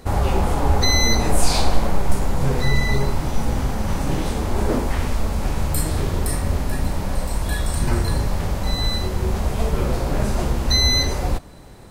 Office and UPS sounds 4
Suddenly electricity was lost in the office and UPS start to squeak.
Recorded 2012-09-28 03:15 pm.
AB-stereo
squeak, UPS-sound